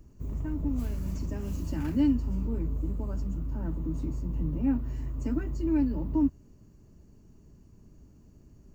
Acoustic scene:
car